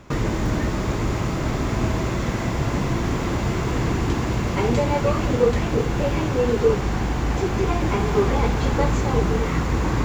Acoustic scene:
subway